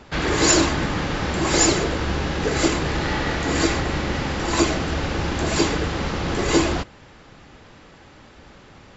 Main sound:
slide rail